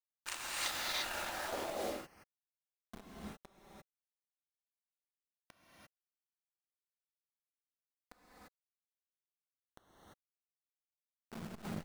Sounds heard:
running water, toilet flushing